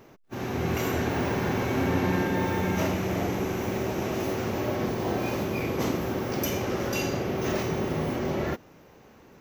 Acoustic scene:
cafe